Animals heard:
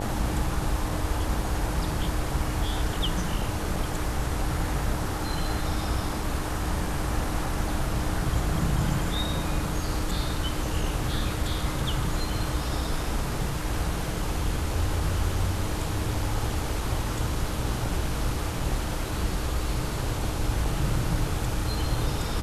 Eastern Towhee, Song Sparrow